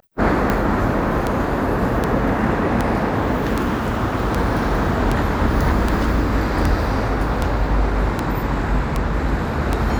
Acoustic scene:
street